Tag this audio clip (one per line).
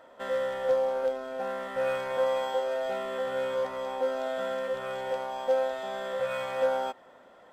atmosphere
c
eastern
indian
raga
tambura
tanpura